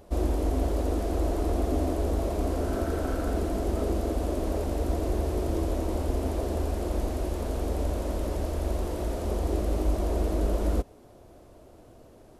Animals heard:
Downy Woodpecker